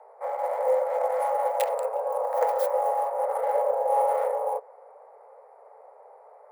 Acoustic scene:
elevator